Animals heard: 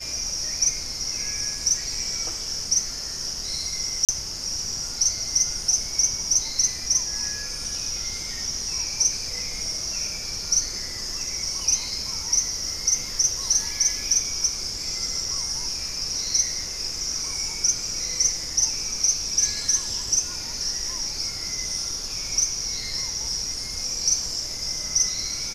Dusky-capped Greenlet, Hauxwell's Thrush, Purple-throated Fruitcrow, unidentified bird